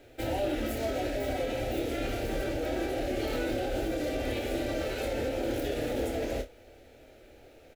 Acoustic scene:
subway station